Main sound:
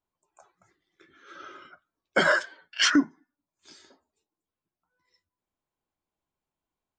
sneeze